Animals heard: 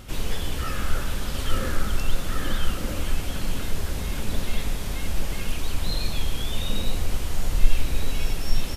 American Crow, Black-throated Green Warbler, Eastern Wood pewee, Red-breasted Nuthatch, Scarlet Tanager